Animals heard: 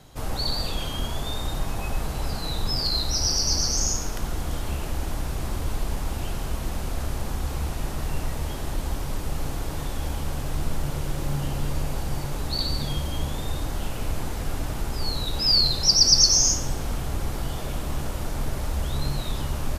Black-throated Blue Warbler, Blue Jay, Eastern Wood pewee, Hermit Thrush, Red-eyed Vireo